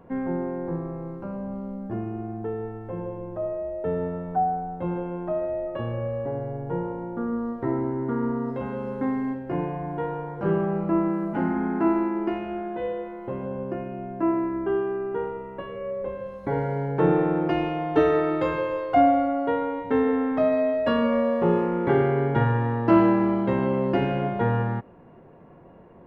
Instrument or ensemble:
solo piano